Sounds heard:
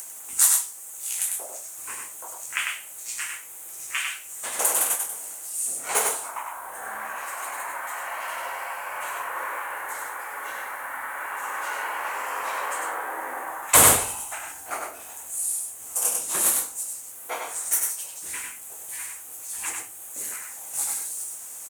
footsteps, window open close